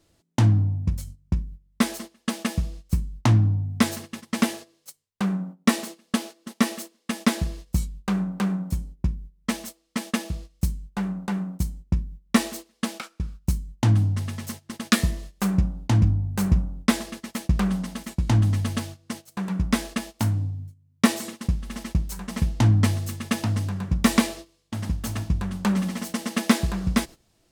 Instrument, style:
drum kit, jazz